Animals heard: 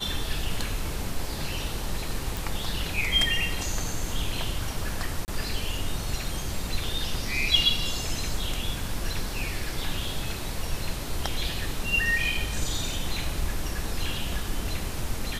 Blackburnian Warbler, Red-eyed Vireo, Wood Thrush